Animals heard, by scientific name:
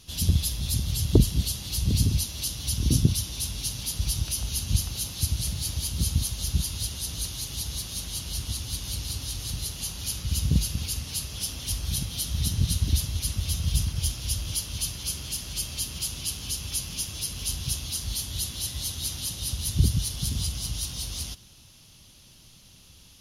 Cryptotympana takasagona